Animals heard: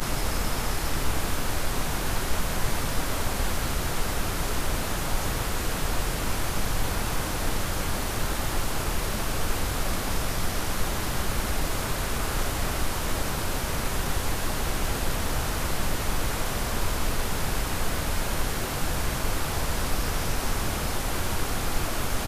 Winter Wren